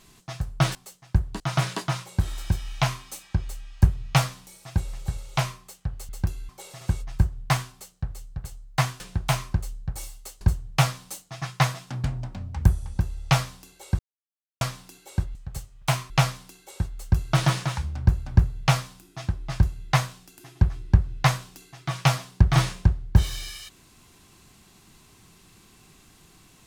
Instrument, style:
drum kit, rock